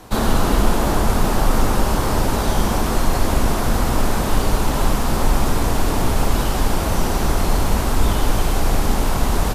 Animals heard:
Red-eyed Vireo